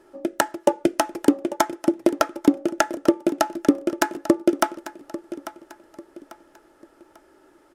a loop of bongoes playing a cumbia beat at 99 bpm. Some leakage. Unprocessed. Mono file. Recorded in a large living room at 16 bits with AKG C214.